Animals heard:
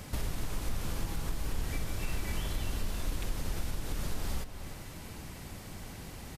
Swainson's Thrush